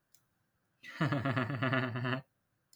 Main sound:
laughter